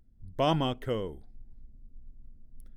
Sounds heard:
male speech and man speaking, speech, human voice